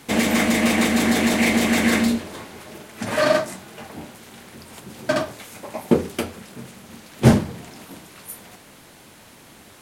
doppler coche y coche aparcando lluvia
car, rain, doppler